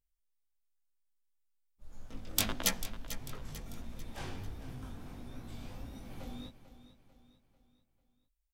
This sound is produced when switch on a PC. This sound was recorded in a silent environment and the recorder was near to the source in the library of UPF.